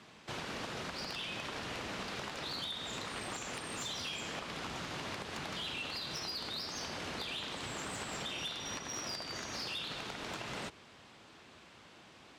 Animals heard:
Black-and-white Warbler, Black-throated Green Warbler, Blackburnian Warbler, Magnolia Warbler, Red-eyed Vireo